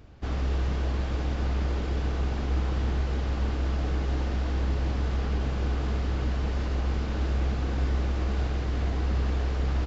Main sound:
fan